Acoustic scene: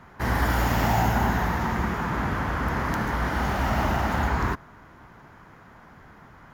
street